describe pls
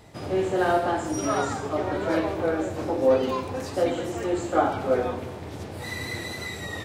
A Jubilee Line train arriving at the station with the doors opening follwed by an announcement.
I understand crediting individual sounds isn't always feasible but if you are able to that would great.
If you'd like to support me please click below.
Buy Me A Coffee
Ambience, Announcement, Atmosphere, Commute, Doors, London, London-Underground, Platform, Public, Public-Transport, Station, Subway, Train, Trains, Transport, Travel, Tube, Underground